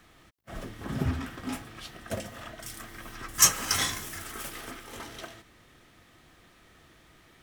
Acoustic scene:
kitchen